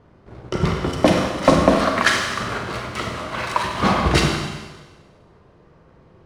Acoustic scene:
kitchen